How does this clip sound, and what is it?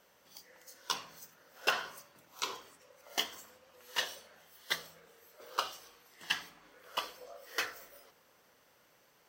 pasos subiendo escaleras
sonido pasos escalera grabado en casa
escalera, principal